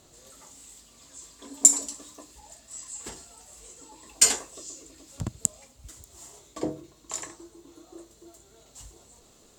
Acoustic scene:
kitchen